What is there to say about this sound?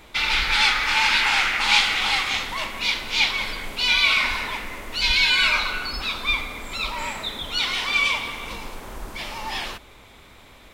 Foxes crying at night in Brockley
Recorded at night with external microphones using a Panasonic Lumix GH-2 camera,
out of the window from 2nd floor.
In this sound file I mixed two sound recordings, the chronologically second record I put first, the first record I put second using a little fade out on the latter.
Some night bird interacts.
General
Format : MPEG Audio
File size : 10.00 MiB
Duration : 4mn 22s
Writing library : LAME3.98r
Software : Lavf56.25.101
Audio
Format : MPEG Audio
Format version : Version 1
Format profile : Layer 3
Duration : 4mn 22s
Channel(s) : 2 channels
Compression mode : Lossy
Stream size : 9.99 MiB (100%)
Writing library : LAME3.98r
Encoding settings : -m s -V 4 -q 3 -lowpass 20.5
ambiance, ambience, ambient, atmo, atmos, atmosphere, background, background-sound, birds, city, cries, crying, dramatic, field-recording, foxes, general-noise, intense, loud, nature, night, soundscape, spring